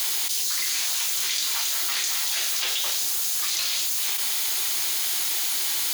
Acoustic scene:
restroom